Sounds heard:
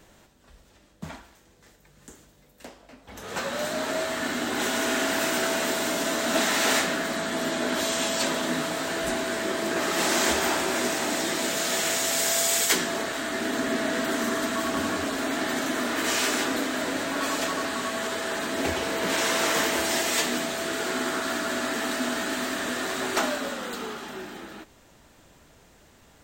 footsteps, phone ringing, vacuum cleaner